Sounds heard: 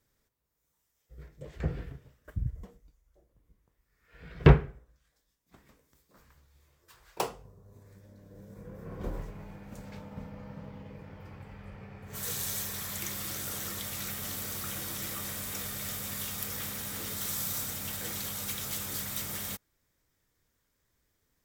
footsteps, light switch, running water, wardrobe drawer open close